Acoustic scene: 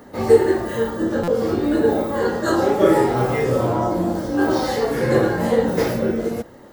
crowded indoor